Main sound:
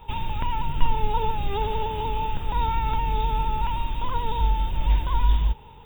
mosquito